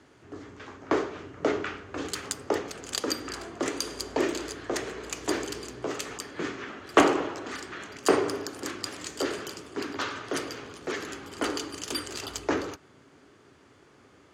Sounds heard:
footsteps, keychain